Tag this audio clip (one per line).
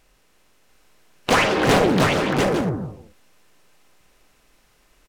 shutdown
down
artificial
power-down
film
FX
voice
robot
power
machine
space
computer
galaxy
deflate
static
energy
game
charge
electronic
starship